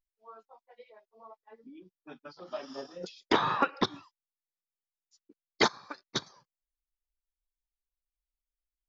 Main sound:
cough